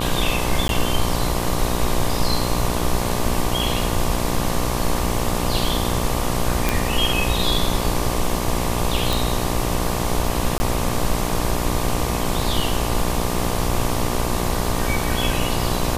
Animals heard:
Blue-headed Vireo, Hermit Thrush